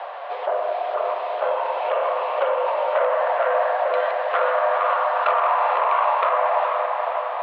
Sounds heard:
walk and footsteps